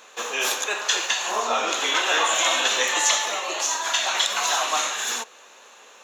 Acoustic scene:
restaurant